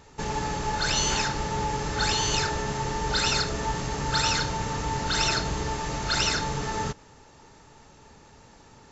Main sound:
slide rail